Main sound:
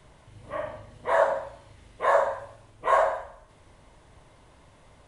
dog bark